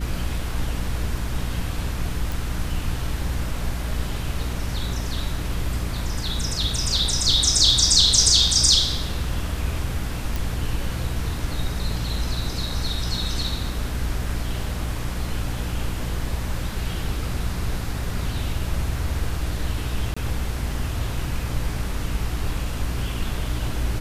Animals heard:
Ovenbird, Red-eyed Vireo